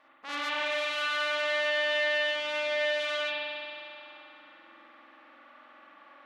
overall quality of single note - trumpet - D4
Part of the Good-sounds dataset of monophonic instrumental sounds.
instrument::trumpet
note::D
octave::4
midi note::50
tuning reference::440
good-sounds-id::1098
dynamic_level::f
multisample, good-sounds, neumann-U87, trumpet